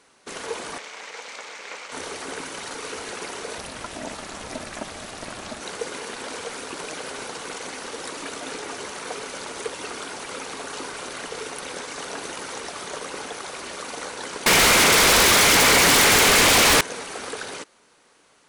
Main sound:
stream or river